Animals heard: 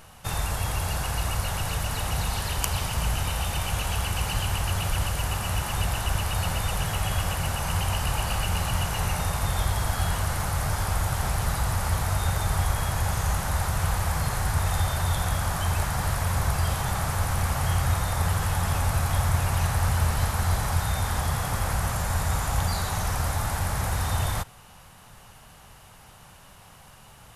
Black-capped Chickadee, Gray Catbird, Northern Flicker